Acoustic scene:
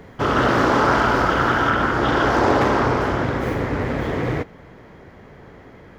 subway station